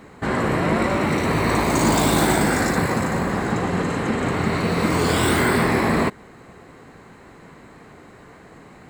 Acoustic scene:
street